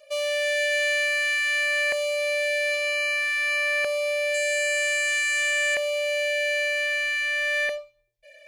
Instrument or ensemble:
tenor saxophone